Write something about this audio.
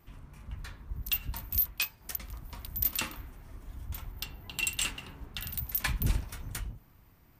Clanking of metal chain hanging from a fence in Brooklyn. Audible wind. Recorded with iPhone.